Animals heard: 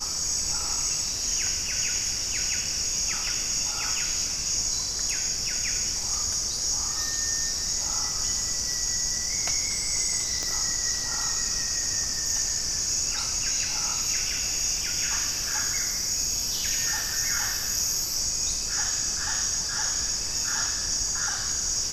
Buff-breasted Wren, Pygmy Antwren, Rufous-fronted Antthrush